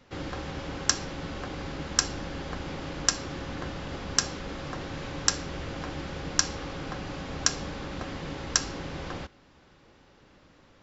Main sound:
valve